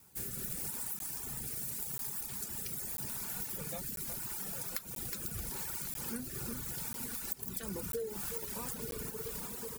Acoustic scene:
restaurant